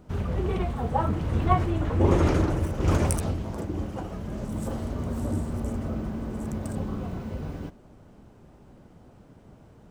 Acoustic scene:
bus